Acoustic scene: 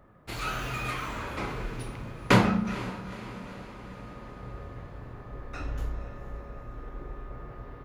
elevator